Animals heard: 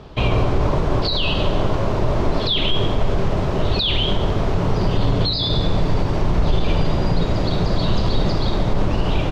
Black-throated Green Warbler, Blue-headed Vireo, Ovenbird, Red-eyed Vireo, Scarlet Tanager